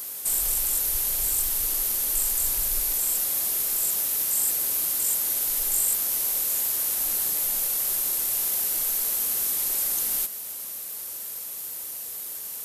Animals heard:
White-crowned Sparrow